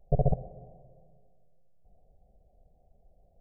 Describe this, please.
Square wave with AM and a low-pass filter.